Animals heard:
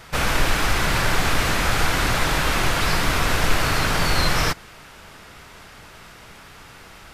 Black-throated Blue Warbler